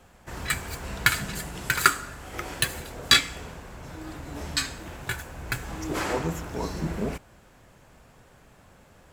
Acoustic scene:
restaurant